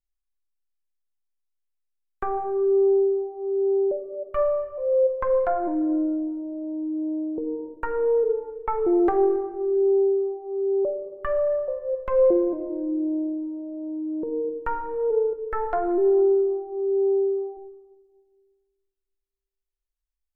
Just a simple synth with a nice melody.
Beat, No, Synth